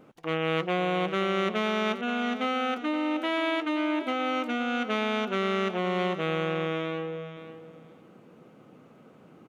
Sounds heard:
wind instrument and woodwind instrument, musical instrument, music